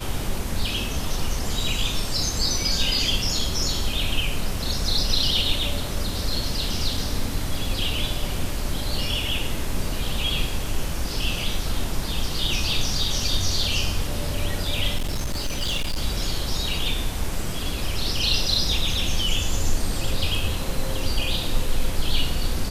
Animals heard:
Blackburnian Warbler, Indigo Bunting, Mourning Warbler, Ovenbird, Red-eyed Vireo, Wood Thrush